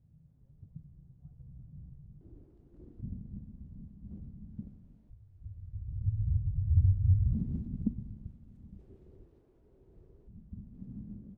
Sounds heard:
wind